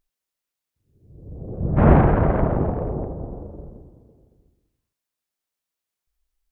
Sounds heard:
thunder, thunderstorm